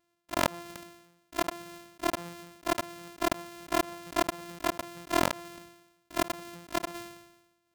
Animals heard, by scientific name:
Metrioptera buyssoni